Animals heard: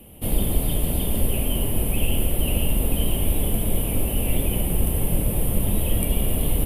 Ovenbird, Red-eyed Vireo, Scarlet Tanager, Veery